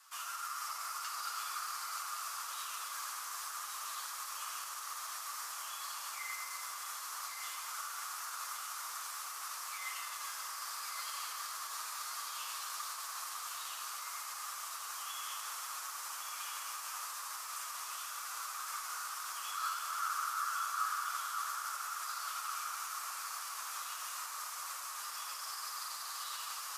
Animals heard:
American Crow, Ovenbird, Pine Warbler, Red-eyed Vireo, Veery